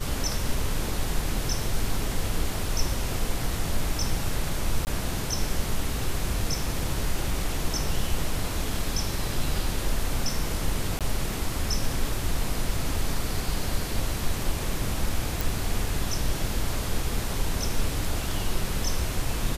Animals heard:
Unknown